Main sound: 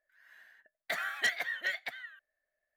cough